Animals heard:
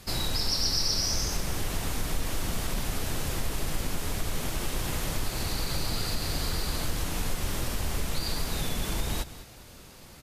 Black-throated Blue Warbler, Eastern Wood pewee, Pine Warbler